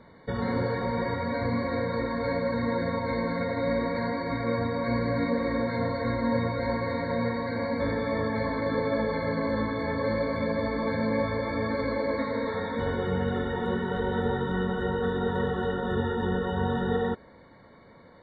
circus music loop by kris klavenes
did this on keyboard hope u like it :D
circus, creepy, dark, empty-circus, fear, film, horror, movie, old, sad, scary, spooky, terror